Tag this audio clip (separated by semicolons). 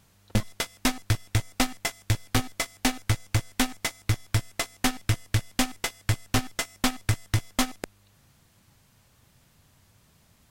80s; bossa-nova; portasound; pss170; retro; yamaha